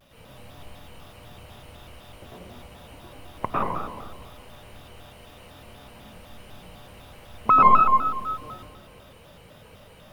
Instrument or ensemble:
electric guitar